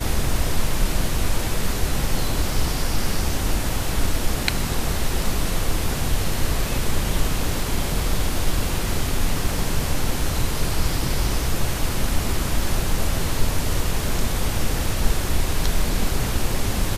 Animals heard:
Black-throated Blue Warbler